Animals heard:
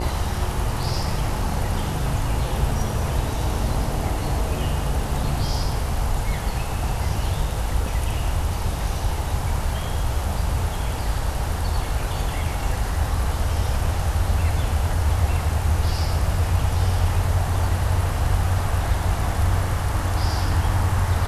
American Woodcock, Gray Catbird